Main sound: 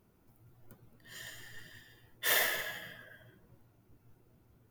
sigh